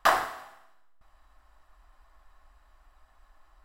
Made by layering hits on a old radiator and white noise.